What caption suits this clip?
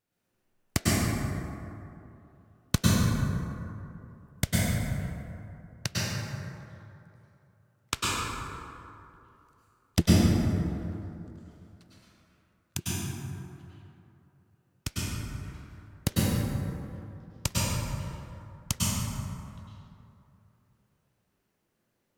Punch Pack
A number of punches, recorded with zoom h5 using a cabbage